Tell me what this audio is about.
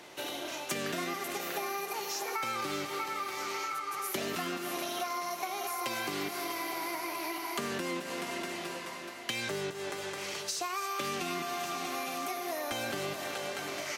Dubstep Loop 1 (brand new day)
Melody, Bass, Dubstep